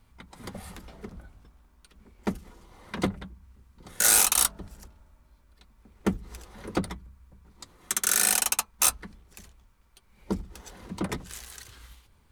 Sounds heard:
motor vehicle (road), vehicle